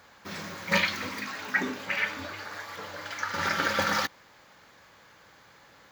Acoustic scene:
restroom